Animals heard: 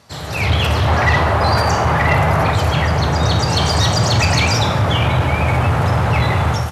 Gray Catbird, Ovenbird, Tufted Titmouse